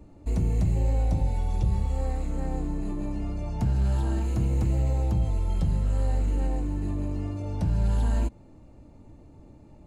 Experimental Electronica 001
Experimental electronica.
Feedback is appreciated as well, thankk youu :)
Artist: Sanedove